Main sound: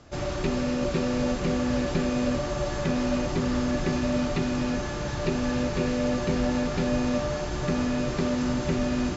slide rail